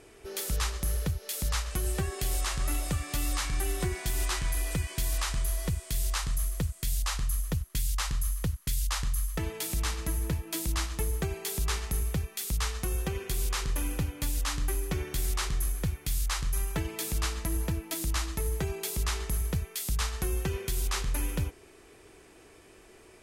bubbs the squirrel loop
background, beat, loop, synthetic